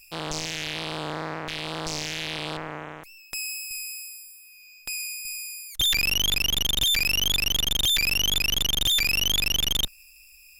Morphagene reel made with Serge modular synthesizer modules.
morphagene, mgreel, modular-synth